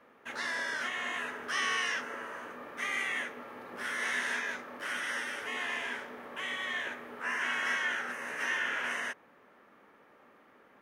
Raven Army
A large group of ravens making some big noise for several minutes. Apologies for the occasional sirens in the background, if you find this sample useful I am sure you can cut out the parts that work best for you.
bird, birds, crow, field-recording, nature, raven